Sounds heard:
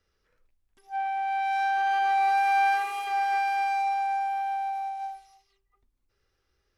wind instrument and woodwind instrument, musical instrument, music